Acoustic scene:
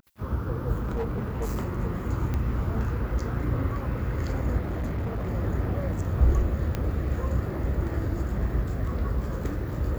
residential area